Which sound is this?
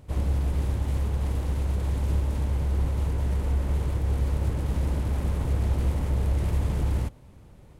07.08.2011: eighth day of the ethnographic research about truck drivers culture. Rainy route between Kolding and Denmark and Gluckstadt in Germany. Somewhere on the motorway.